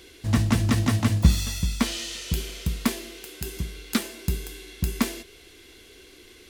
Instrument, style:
drum kit, blues